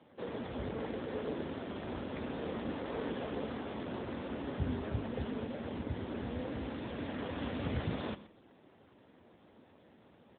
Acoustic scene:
park